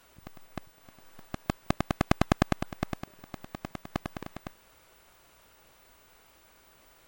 Colorino, Interference from Router
Colorino light probe and color detector picking up interference from the AT&T; router as I was holding it near it without pressing any buttons. The speaker was still active, it stays on for several seconds after you've pressed a button. Thus it was being front-end-overloaded by the router.
click, color-detector, lo-fi, noise, tick, wifi